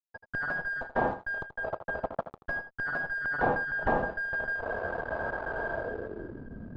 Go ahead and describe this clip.
DM 98 808 top
Vintage drum machine patterns
Loop, Drums, Machine, Retro, Electric, Electronic, IDM, Vintage, Electro, DrumLoop, Beat, House, Trap, Drum